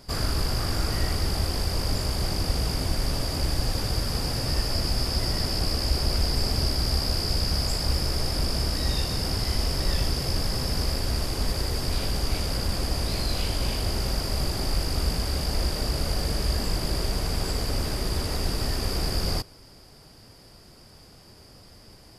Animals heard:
American Crow, Blue Jay